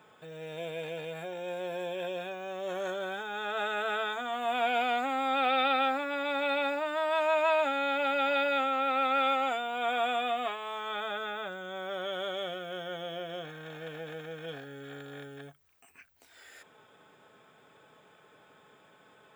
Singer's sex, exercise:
male, scales